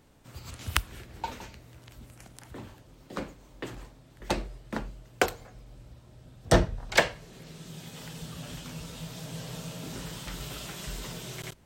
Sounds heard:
door open close, footsteps, light switch, running water